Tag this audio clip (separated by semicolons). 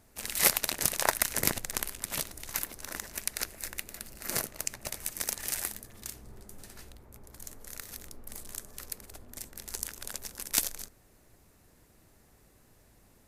Crunch; Eating; Opening; Plastic-Wrap